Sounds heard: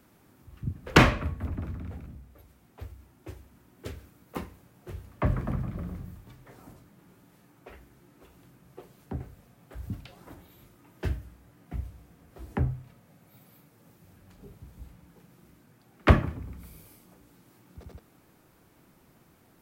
footsteps, wardrobe drawer open close